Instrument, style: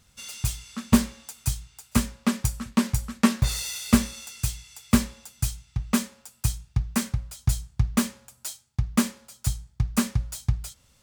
drum kit, rock